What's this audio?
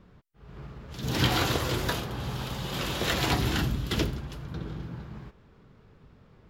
Sliding an old window open.